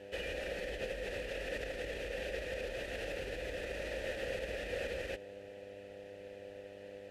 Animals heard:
American Robin